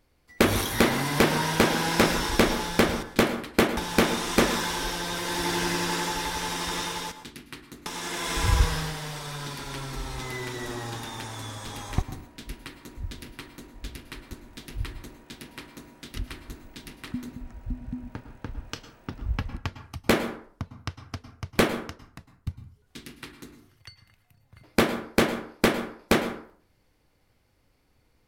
Sonicposcard LPFR Youenn Yann-Gaël Smahane
Here is a Postcard from students of La Poterie, Rennes in France.